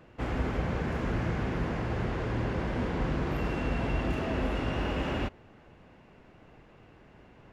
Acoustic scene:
subway station